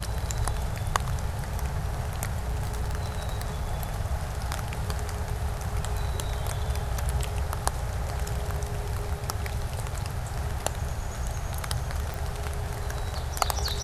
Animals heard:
Black-capped Chickadee, Downy Woodpecker, Ovenbird